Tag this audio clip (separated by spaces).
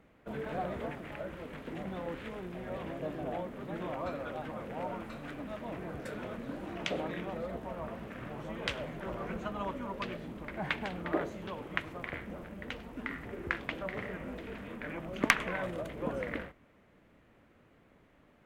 field-recording boules